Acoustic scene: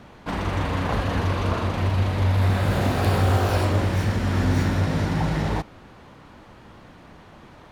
street